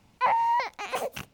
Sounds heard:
crying and sobbing, human voice